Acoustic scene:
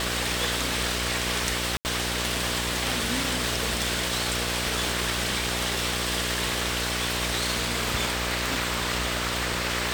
park